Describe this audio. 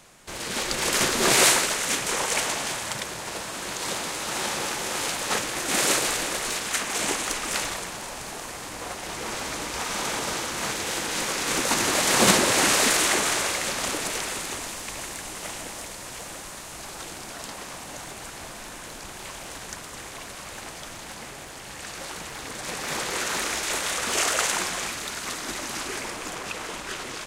1. waves, close recording, beach, portugal
A very close recording of waves coming to the beach. I did it to get more details on the small differenc sounds waves are producing.